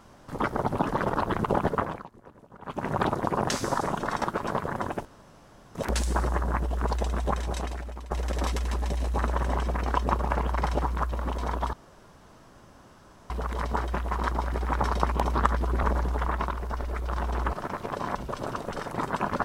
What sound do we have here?
This is the sound of a pot of water boiling on my stove. The stove is pretty old, and the rattling you hear comes from the noisy coils on it. Occasionally a drop of water gets out of the pot and lands on the coils, hence the hiss. Recorded with the trusty SM57.